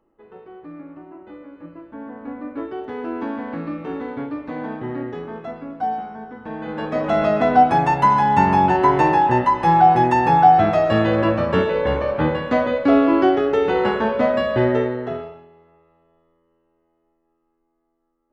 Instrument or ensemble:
solo piano